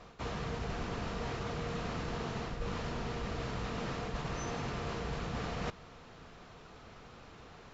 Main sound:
fan